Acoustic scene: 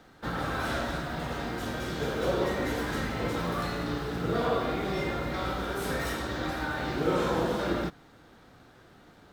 cafe